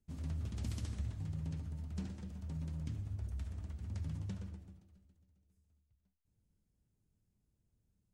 toms - tom fills